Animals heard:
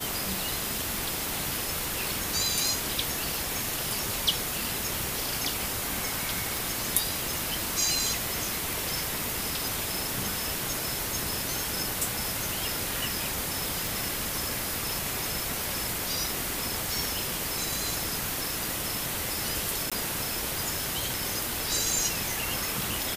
Gray-backed Camaroptera